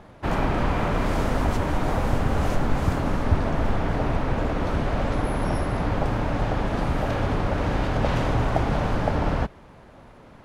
45 Charles ST AMB Traffic
ambience, car, pass, sidewalk, toronto, traffic